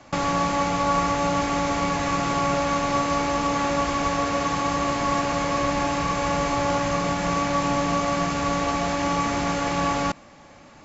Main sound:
fan